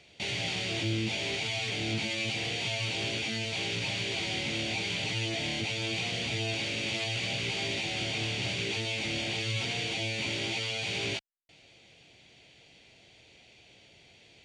REV LOOPS METAL GUITAR 10
rythum guitar loops heave groove loops
heavy, metal, guitar, thrash, rock, groove